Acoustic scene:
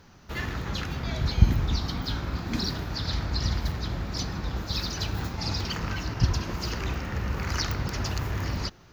park